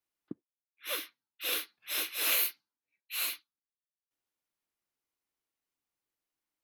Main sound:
sniff